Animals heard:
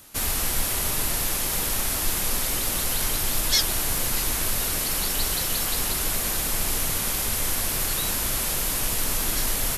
Hawaii Amakihi